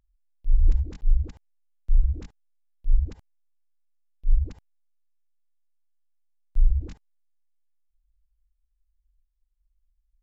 SF Battle
My digital attempt at a phaser fight.
fight, battle, space, phaser, sf, space-battle, guns